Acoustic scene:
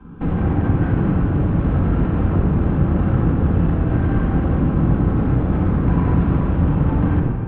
park